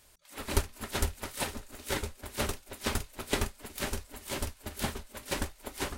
Bat Wings (Slow)
Used my umbrella to create this sound effect. Recorded with my Samson C03U microphone.
flapping, flying, bird